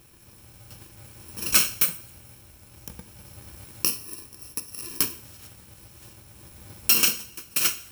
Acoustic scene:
kitchen